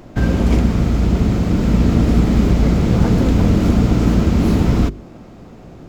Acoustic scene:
subway